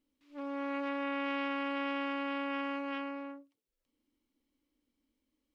trumpet-csharp4
Part of the Good-sounds dataset of monophonic instrumental sounds.
sample, single-note